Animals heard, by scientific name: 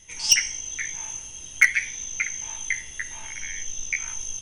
Dendropsophus minutus, Pithecopus azureus, Scinax fuscovarius